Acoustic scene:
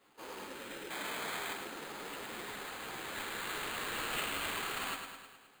residential area